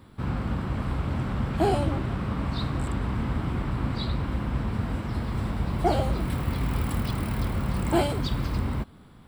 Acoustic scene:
residential area